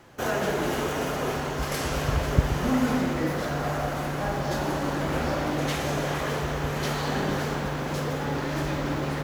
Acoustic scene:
subway station